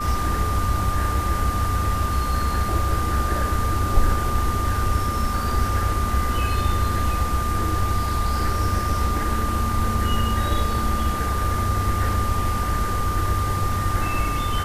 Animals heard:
Black-throated Green Warbler, Hermit Thrush, Northern Parula